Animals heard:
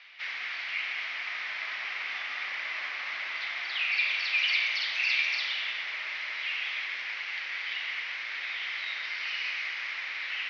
American Robin, Black-throated Blue Warbler, Ovenbird, Red-eyed Vireo